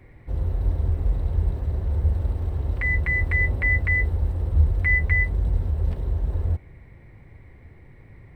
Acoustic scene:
car